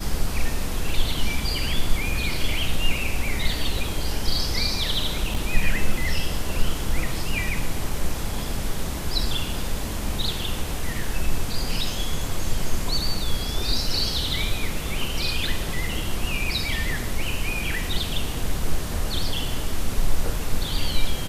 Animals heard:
Black-and-white Warbler, Eastern Wood pewee, Mourning Warbler, Red-eyed Vireo, Rose-breasted Grosbeak